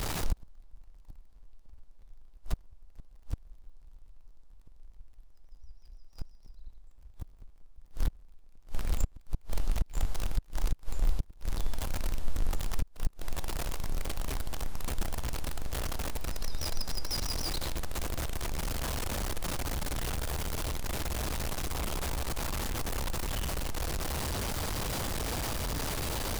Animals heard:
Blue-headed Vireo, Yellow-rumped Warbler